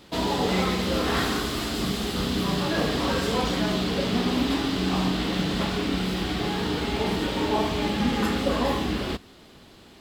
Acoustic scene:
restaurant